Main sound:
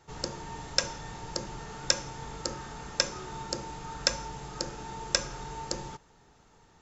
valve